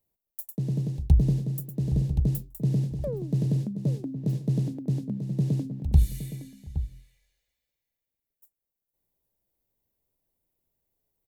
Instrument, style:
drum kit, hiphop